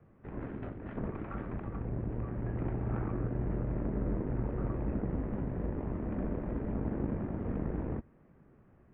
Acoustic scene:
bus